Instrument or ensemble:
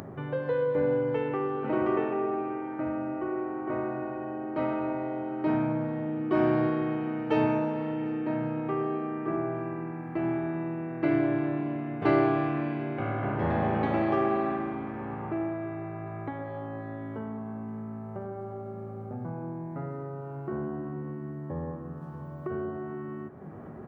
solo piano